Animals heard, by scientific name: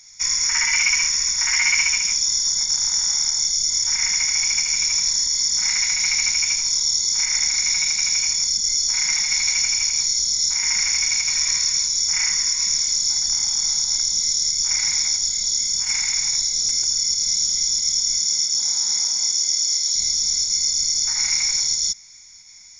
Boana albopunctata